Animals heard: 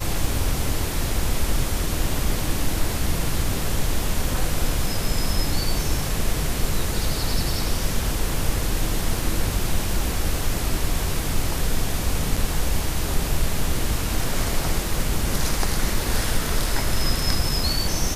Black-throated Blue Warbler, Black-throated Green Warbler